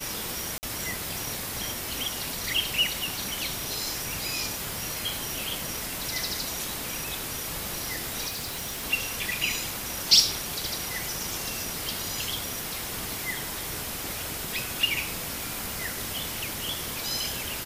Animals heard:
African Paradise-Flycatcher, Common Bulbul, Gray-backed Camaroptera